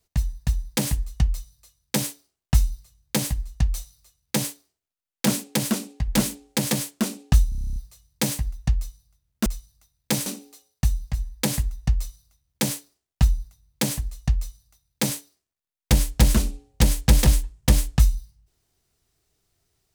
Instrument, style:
drum kit, funk